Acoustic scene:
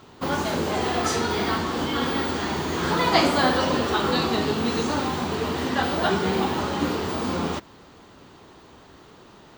cafe